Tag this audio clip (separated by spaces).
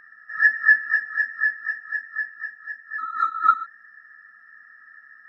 fx synthesizer hollow effects sound